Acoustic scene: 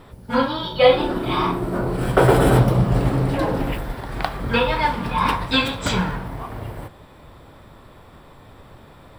elevator